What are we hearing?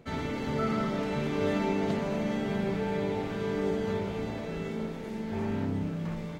SYMPHONY ORCHESTRA TUNING BEFORE CONCERT
Basque Symphony Orchestra tuning instruments before a concert in Kursaal auditorium in San Sebastian
SYMPHONY, ORCHESTRA, TUNING